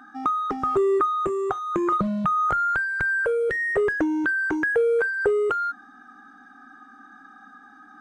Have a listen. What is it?
Nord Lead 2 - 2nd Dump
backdrop, bass, bleep, electro, glitch, melody, resonant, rythm, soundscape